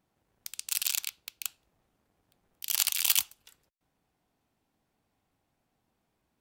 Spaghetti being snapped FOODIngr
Dry spaghetti being snapped.
bone, crack, food, FOODIngr, ingredients, OWI, snap, Spaghtetti, stick